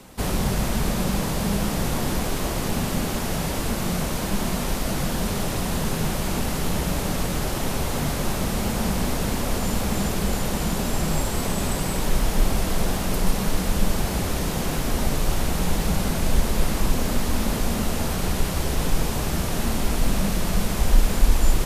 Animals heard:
Golden-crowned Kinglet